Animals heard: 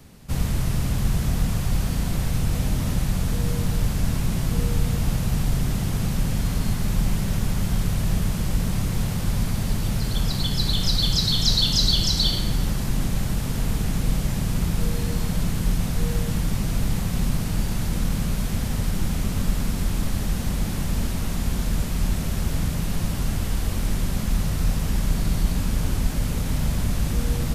Black-throated Green Warbler, Mourning Dove, Ovenbird